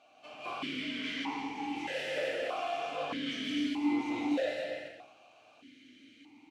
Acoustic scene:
restaurant